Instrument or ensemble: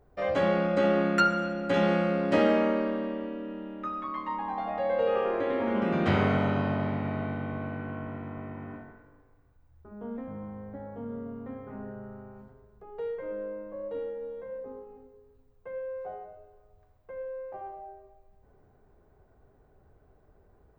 solo piano